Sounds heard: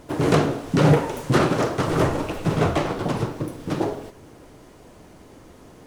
walk and footsteps